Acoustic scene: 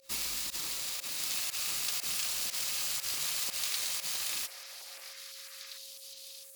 kitchen